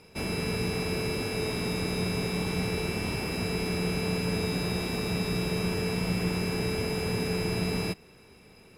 buzz hum electric industrial pump room
buzz, industrial, hum, room, electric, pump